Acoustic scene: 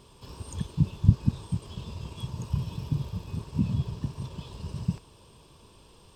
park